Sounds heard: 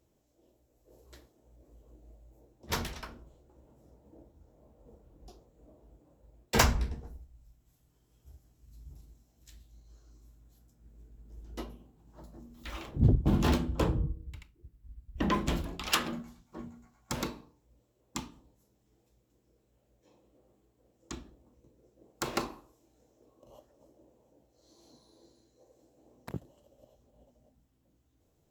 door open close, footsteps, light switch